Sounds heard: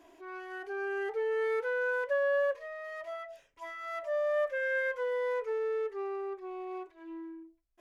wind instrument and woodwind instrument, musical instrument, music